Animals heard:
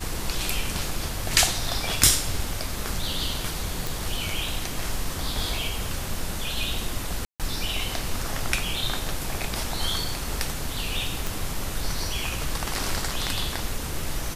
Red-eyed Vireo